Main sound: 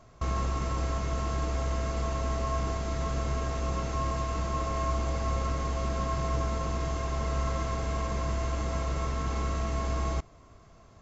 fan